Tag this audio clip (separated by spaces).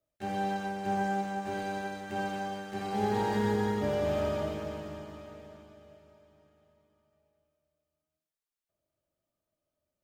dark synth night